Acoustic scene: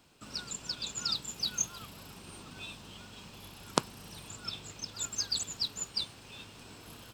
park